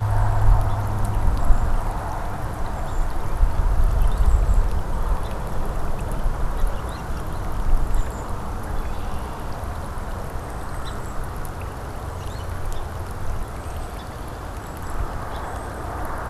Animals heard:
American Robin, Golden-crowned Kinglet, Red-winged Blackbird, Song Sparrow